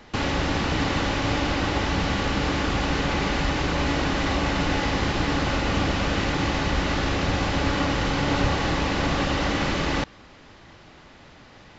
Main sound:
fan